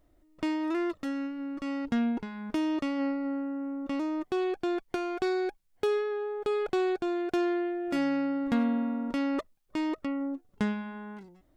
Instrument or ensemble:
acoustic guitar